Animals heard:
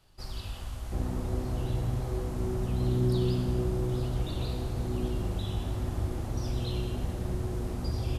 Red-eyed Vireo